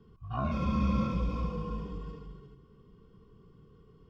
necro-nooooooo - B
necromancer death sound B variant